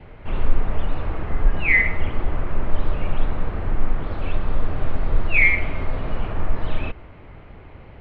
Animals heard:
Chestnut-sided Warbler, Ovenbird, Red-eyed Vireo, Veery